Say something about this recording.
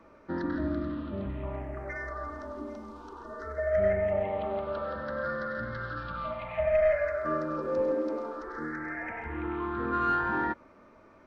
Piano Ambiance 10 [Bpm 90]
Ambiance, Ambience, Ambient, Atmosphere, Cinematic, Drums, Loop, Looping, Piano, Sound-Design, commercial